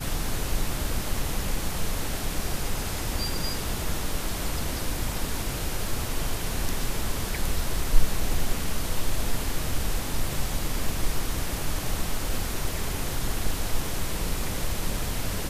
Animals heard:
Black-throated Green Warbler